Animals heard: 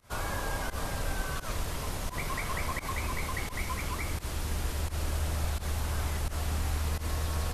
Slate-colored Boubou